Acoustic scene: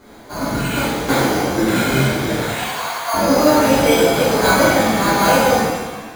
restaurant